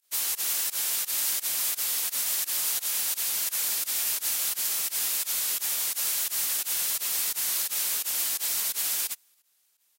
Blue Noise 10 seconds
Radio, Noise, Blue